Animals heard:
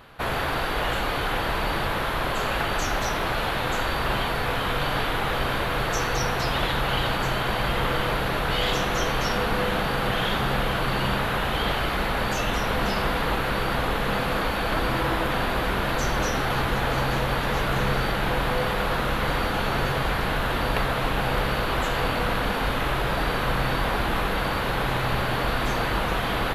Rufous-capped Warbler